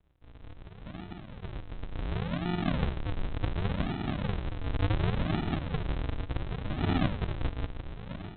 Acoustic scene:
restaurant